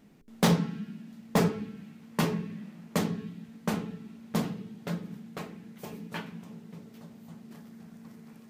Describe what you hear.
Large exercise ball bouncing several times with diminishing amplitude.